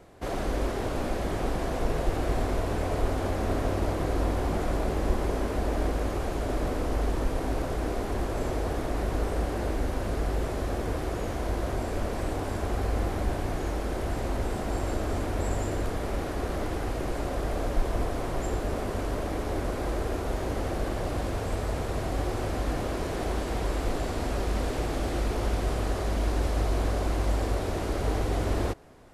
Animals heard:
Black-capped Chickadee